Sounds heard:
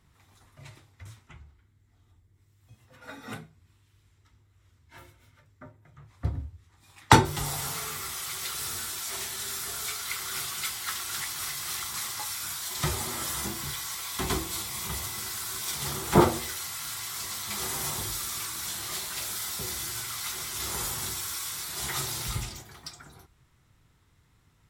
running water, wardrobe drawer open close